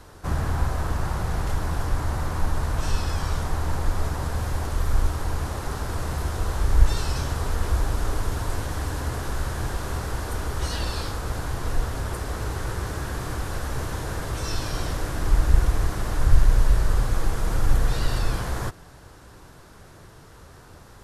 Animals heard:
Gray Catbird